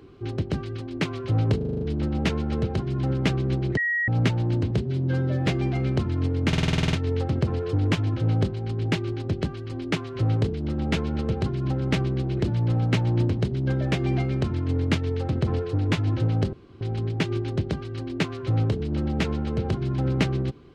Tape No. R-S 5 (Lo-fi loop)
A looping lo-fi excerpt of Felineterror's song 'R-S 5'
There is alot going on under the hood here, everything from an analog bass exciter, feeding into a audio rectifier, creating that unique bass tone. A highpass filter, feeding into a delay. And then a tape emulator, featuring frequency loss, tape degradation and Wow'n'Flutter.
Other versions of this remix:
• No Tape Effect (Clean)
• ->With Tape Effect<-
• Since my ears can't hear any frequencies above 14kHz (Please remember to wear ear defenders around loud machinery! Thank you. <3), I can't hear tape hiss very clearly, and are afraid I might overdo the volume.
120 BPM | Original by Felineterror
Have fun, see you on the other side!
My favorite number is 581829 and ¾.
bass, remix, rhodes